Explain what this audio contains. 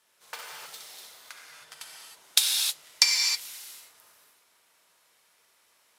20141118 bike lock clicking H2nextXY
Sound Description: a bike lock was closed
Recording Device: Zoom H2next with xy-capsule
Location: Universität zu Köln, Humanwissenschaftliche Fakultät, Herbert-Lewin-Str. in front of the IBW building
Lat: 50.93361
Lon: 6.91094
Date Recorded: 2014-11-18
Recorded by: Rebecca Will and edited by: Darius Thies
This recording was created during the seminar "Gestaltung auditiver Medien" (WS 2014/2015) Intermedia, Bachelor of Arts, University of Cologne.